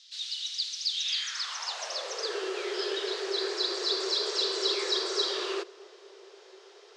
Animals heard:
Ovenbird, Red-eyed Vireo